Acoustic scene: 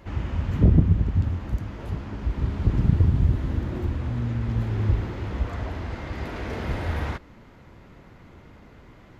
street